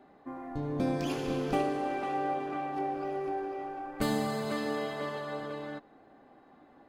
Atmospheric guitar solo
Atmospheric acoustic guitar solo with reverb and delay effects.
atmospheric, solo, experimental, improvised, acoustic, guitar, music